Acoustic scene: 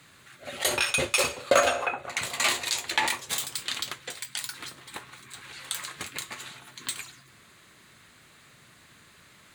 kitchen